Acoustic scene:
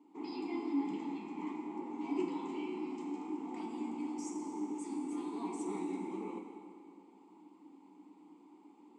bus